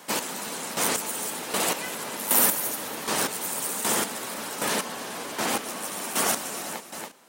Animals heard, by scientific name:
Chorthippus mollis